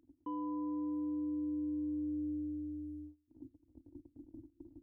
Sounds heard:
bell